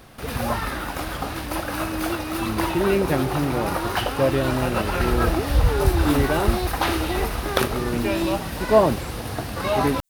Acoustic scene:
park